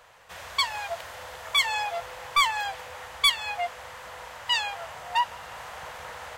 I recorded a black swan trumpeting along Turtle Creek in Dallas, Texas on December 29, 2019. The recording was made with my Galaxy 8 Android phone.